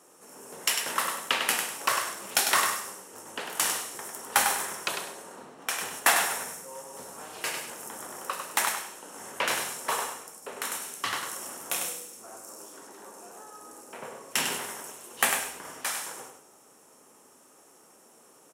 Two blind people are playing a showdown game - special table-tenis for the blind. The ball contains some bells so blind players can hear it. Stereo recording.
game, ball, bell, sport, showdown, table, tennis, blind, tenis